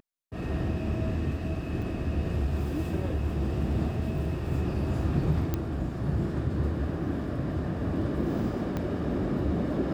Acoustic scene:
subway